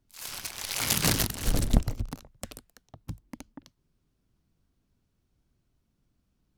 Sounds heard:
crackle